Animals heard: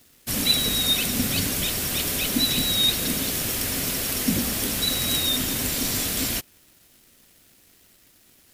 Red-backed Scrub-Robin